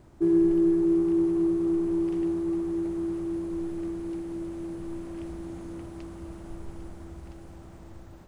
Swallowtail Lighthouse Old Fog Bell
This is the old lighthouse fog bell at Swallowtail Lighthouse on Grand Manan island, New Brunswick, Canada.
This recording contains three strikes: twice at the bottom of the bell (harder then lighter) and once halfway up the bell. A five-pound steel hammer was used to strike the bell (by hand).
bell, field-recording, fog, grand-manan, lighthouse, swallowtail